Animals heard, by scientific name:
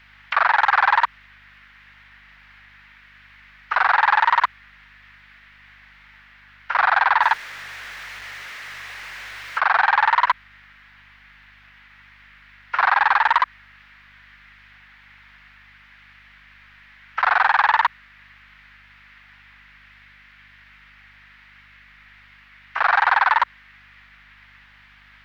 Rhacocleis germanica